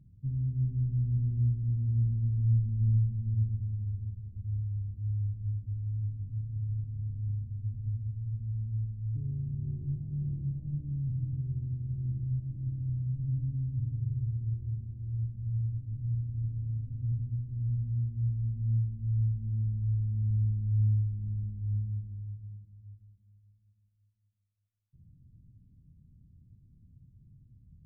horror ambience deep
Sound for a background, noise like, deep and bass accented sample.
sound, horror